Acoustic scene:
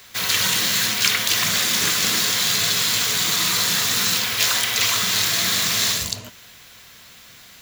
restroom